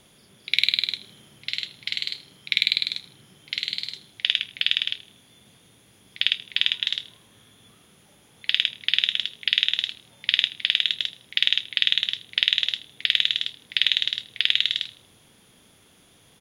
asian frog
I was recorded this sample in Thailand, Koh Samui, Mae Nam, 24 November 2010;
Recorded with ZOOM H4N;
asia, bugs, crack, crunch, field-recording, forest, frogs, jungle, nature, night, thailand